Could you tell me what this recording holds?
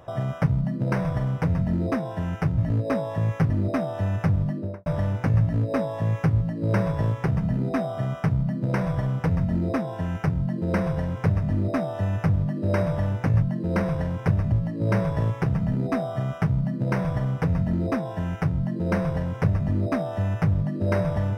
8 bit game loop 005 simple mix 1 long 120 bpm
free, mario, synth, bpm, loop, gamemusic, gameloop, nintendo, electronic, 8-bit, sega, beat, 8, drum, 8-bits, game, bass, electro, music, 8bit, loops, 120, gameboy, bit